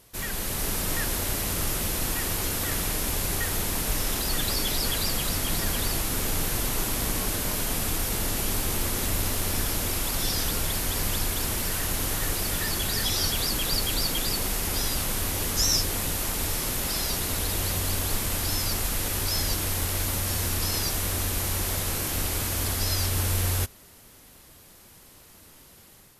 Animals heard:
Erckel's Francolin, Hawaii Amakihi